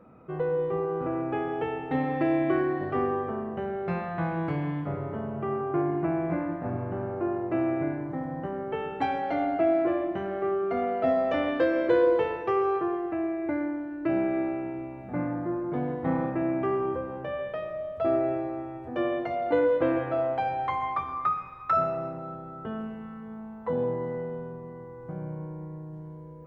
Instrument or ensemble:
solo piano